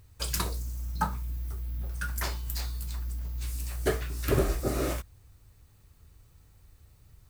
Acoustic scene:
kitchen